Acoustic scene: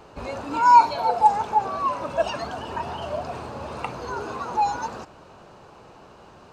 park